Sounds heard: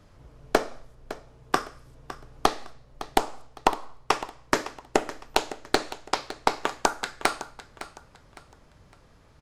clapping, hands